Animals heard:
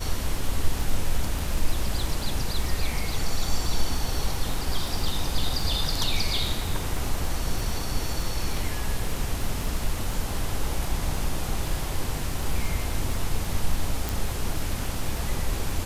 Dark-eyed Junco, Ovenbird, Veery